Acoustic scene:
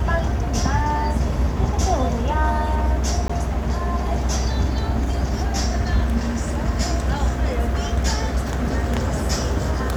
street